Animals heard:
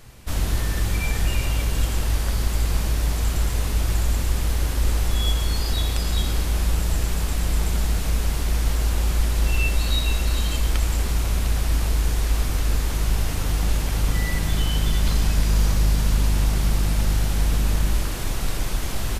Dark-eyed Junco, Hermit Thrush, Red Squirrel